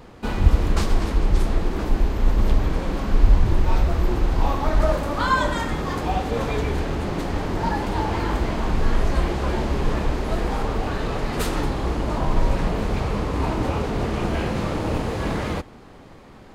VOC 150325-0974-1 HK citywalk
City walk in Hong-Kong.
I recorded this audio file while I was walking through Hong-Kong city. You can hear some typical sounds and noise from this town, like traffic, people talking, walking, etc…
Recorded in March 2015, with an Olympus LS-100 (internal microphones).
street, vehicles, HongKong, horn, soundscape, traffic, Hong-Kong, noise, field-recording, ambience, bus, sounds, walk, mall, cars, people, talking, city